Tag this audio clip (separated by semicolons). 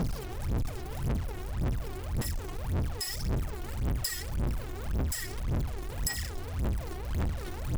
tap; Glass